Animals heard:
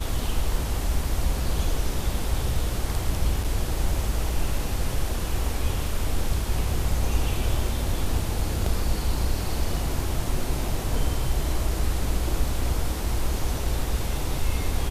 Black-capped Chickadee, Hermit Thrush, Ovenbird, Pine Warbler